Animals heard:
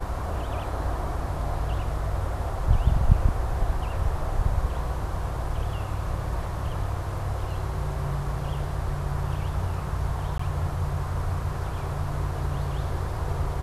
Red-eyed Vireo